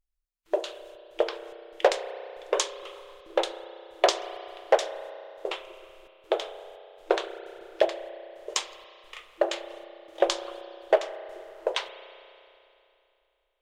Streety«s sister footsteps
high-heels, sister, footsteps, environmental-sounds-research, denoised, streety